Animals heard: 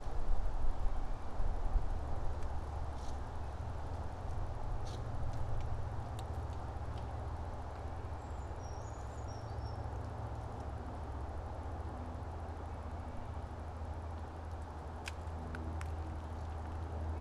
Brown Creeper